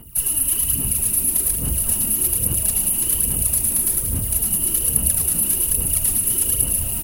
Grillen und Geräusche am Abend
a good record of some crickets in a very calm environment
ambiance, crickets, field-recording, insects, nature, night, Pyrenees, summer